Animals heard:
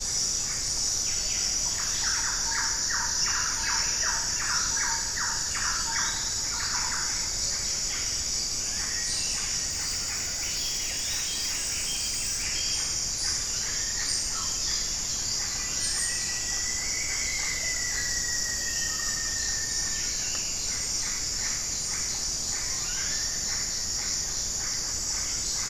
Black-faced Cotinga, Forest Elaenia, Rufous-fronted Antthrush, Thrush-like Wren, Yellow-rumped Cacique, unidentified bird